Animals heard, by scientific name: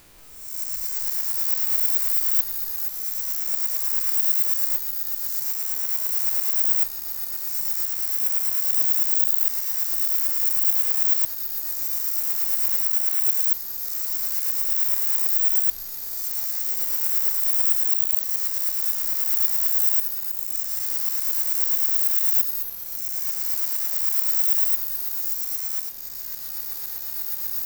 Parnassiana coracis